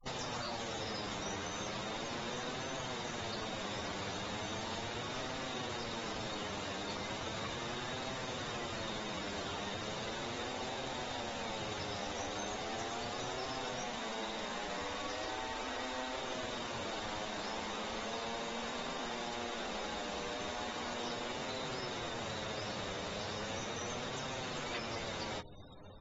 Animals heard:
Chestnut-capped Brushfinch